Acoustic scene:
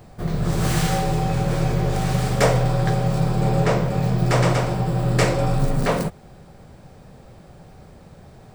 elevator